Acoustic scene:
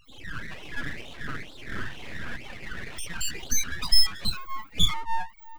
kitchen